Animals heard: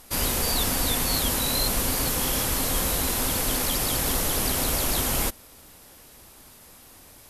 Eurasian Skylark